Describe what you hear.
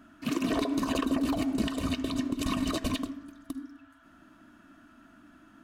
Thailand toilet flush crazy in large live bathroom
bathroom, crazy, flush, live, Thailand, toilet